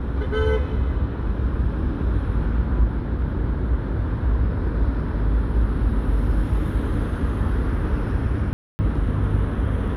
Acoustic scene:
street